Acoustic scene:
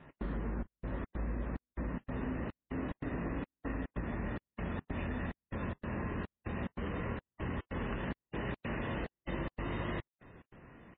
residential area